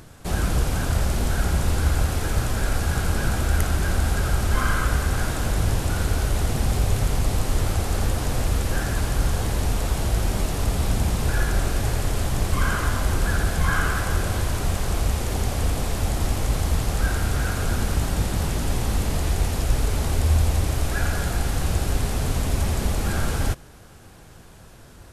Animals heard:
American Crow, Red-bellied Woodpecker